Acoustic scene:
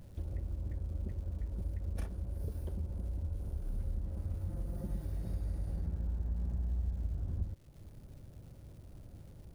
car